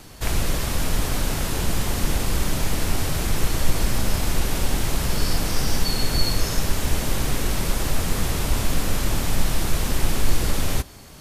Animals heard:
Black-throated Green Warbler